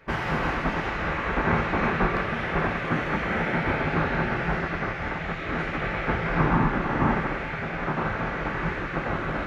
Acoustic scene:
street